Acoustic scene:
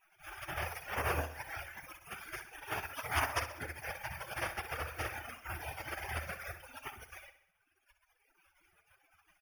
restroom